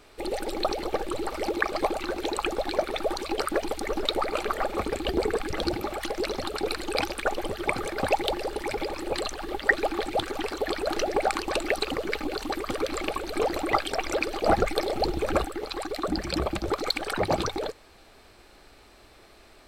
Bubbles being blown through a straw into a glass of water. Works well as a looping sound effect.